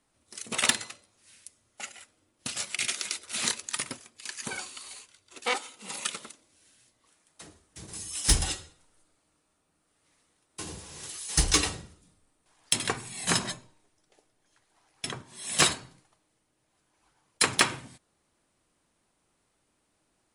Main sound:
fire